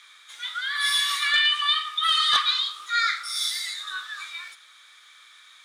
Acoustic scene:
residential area